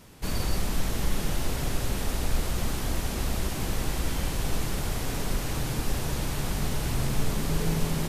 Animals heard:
Black-throated Green Warbler